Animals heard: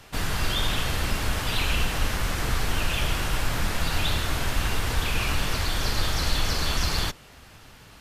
Ovenbird, Red-eyed Vireo